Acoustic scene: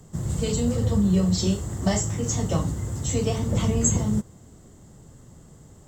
bus